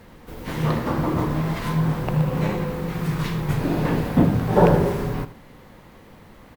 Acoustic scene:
elevator